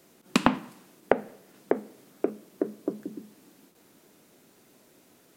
Bouncing Ball
The sound of a ball bouncing or hitting a wall.
sport, floor, bounce, fun, wall, ball